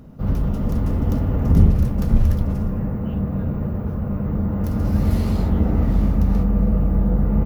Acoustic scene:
bus